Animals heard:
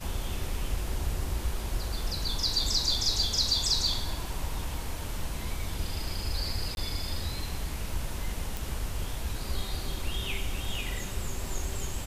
Black-and-white Warbler, Eastern Wood pewee, Ovenbird, Pine Warbler, Rose-breasted Grosbeak, Veery